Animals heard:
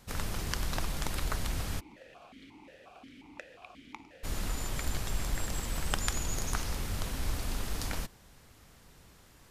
Golden-crowned Kinglet